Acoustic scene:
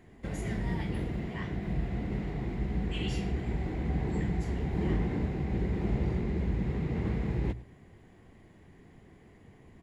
subway